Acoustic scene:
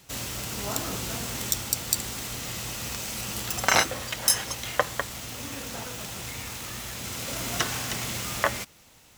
restaurant